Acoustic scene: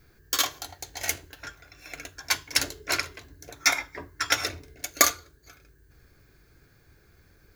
kitchen